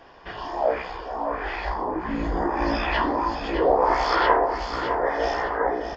i just messed with some effects on vocals for a song. finally i got this
ghostly, speech, voices